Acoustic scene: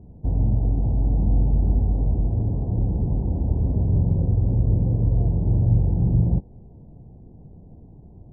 street